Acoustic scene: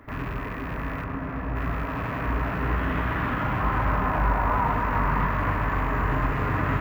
street